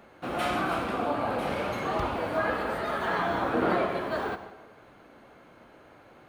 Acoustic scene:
crowded indoor